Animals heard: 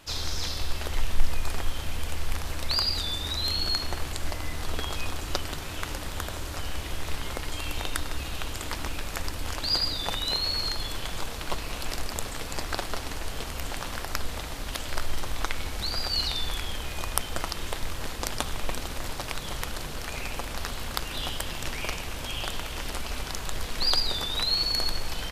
Eastern Wood pewee, Hermit Thrush, Ovenbird, Scarlet Tanager